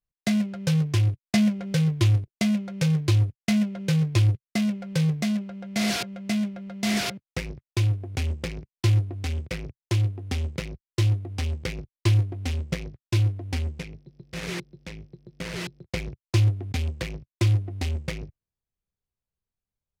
FAT SQUAD FULL LOOP
112, bass, bpm, cumbia, heavy, loop, moombahton